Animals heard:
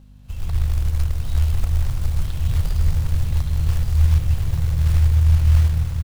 Blackburnian Warbler, Eastern Wood pewee, Red-eyed Vireo